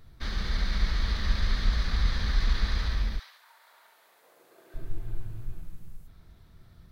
This is a sustained spray of household air freshener, with the pitch lowered several steps in audacity and with a full dose of gverb. To me it sounds like some huge gas vent opening and closing. But really it's just a spray can being used and then the cap being put back on LOL!